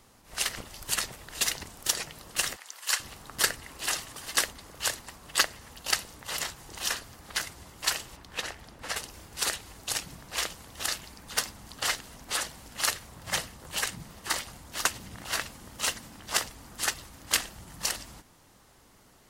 Footsteps, Muddy, A
Raw audio of footsteps in some squelchy mud. There is a distant firework going off around the 30 second mark.
An example of how you might credit is by putting this in the description/credits:
squelch, mud, footsteps, muddy, squidgy, step, foot, steps, footstep